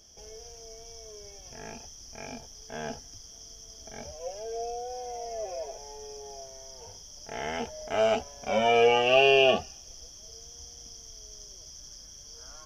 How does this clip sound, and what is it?
close take of male Red-deer running, roaring and grunting.